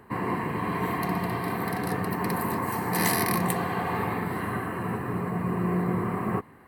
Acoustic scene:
street